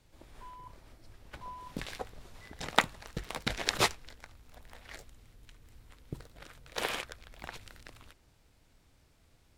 Recorded on the Foley stage at the Chapman University film school for my Audio Techniques class. I am doing a Foley walk on tile covered with gritty dirt, as well as a small amount of clothing rustle. I then take a few steps on clean tile.
This syncs with the scene in the beginning of Indiana Jones (Raiders of The Lost Ark) where Indy is walking towards the golden sculpture, across dirty tile and then up steps and onto what we assumed to be a cleaner surface.
This is the second take.
human, dirty, tile, grit, footstep, dirt, crunchy, footsteps, foley, walk, rustle